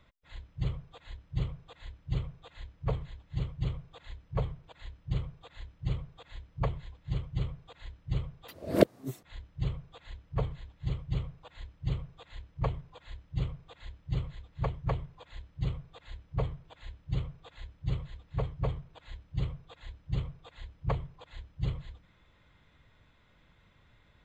Sound of plunger with pitch lowered and repeated with a consistent tempo. Sound also has loud reversal of sound in the middle. Recorded on mac Apple built in computer microphone. Sound was further manipulated in Reaper sound editor.
chopped, experimental-audio, f13, fnd112, Plunge, reverse, tempo